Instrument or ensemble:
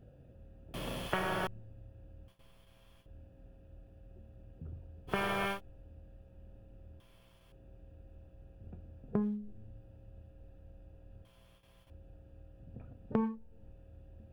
electric guitar